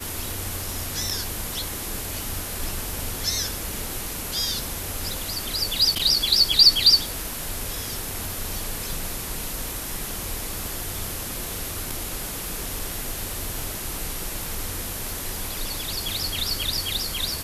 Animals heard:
Hawaii Amakihi